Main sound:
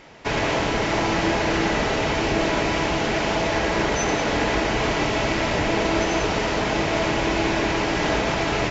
fan